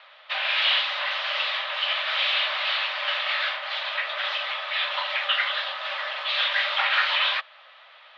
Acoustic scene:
restroom